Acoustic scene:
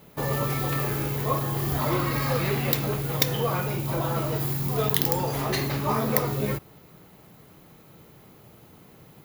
restaurant